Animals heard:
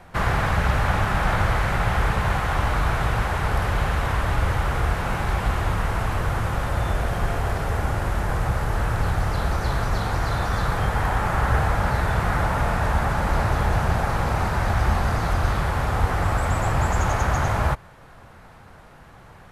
Downy Woodpecker, Ovenbird